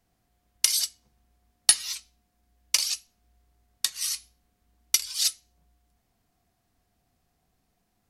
Metal Scraping Metal
Sound of two swords swiping against one another
metal, scraping, swords